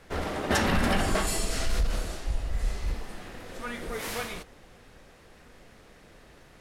BILLINSGATE FISH MARKET LONDON AMBIENCE
Ambience at Billingsgate Fish Market
polystyrene, atmospheric, soundscape, background-sound, Billingsgate, general-noise, box, field-recording, Ambience, ambiance, atmosphere, atmo, Market, background, buzz-track, London, ambient, Fish, Billingsgate-Fish-Market, atmos